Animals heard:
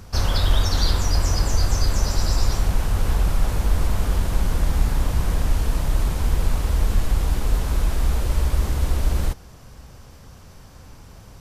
Canada Warbler, Nashville Warbler